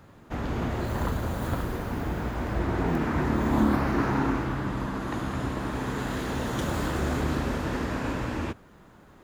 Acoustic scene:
street